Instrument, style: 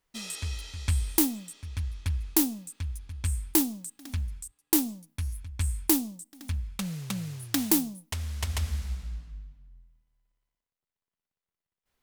drum kit, rock